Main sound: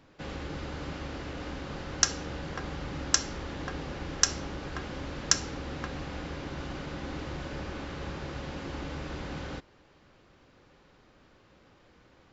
valve